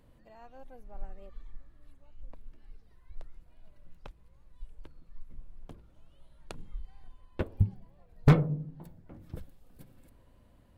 Slip steps
Sonido de una persona ascendiendo por las gradas de una resbaladera
children, gradas, park, playground, resbaladera, slip